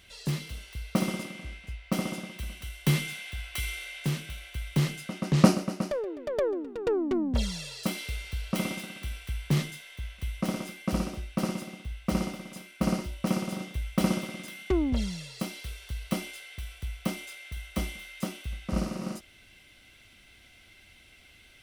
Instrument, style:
drum kit, latin